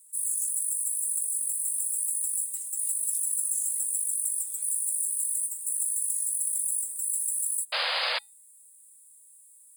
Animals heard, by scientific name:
Decticus albifrons